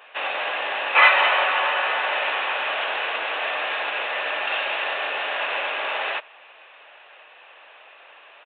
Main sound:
fan